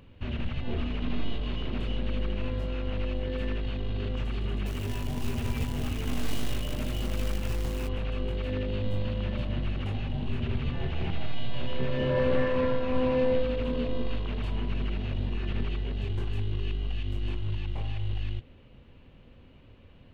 Sunny Cities and who they remind me off that I have been too in the past 5 years. Ambient Backgrounds and Processed to a T.
ambient, atmospheres, backgrounds, clip, copy, cuts, distorted, glitch, heavily, pads, paste, processed, rework, saturated, soundscapes, tmosphere, valves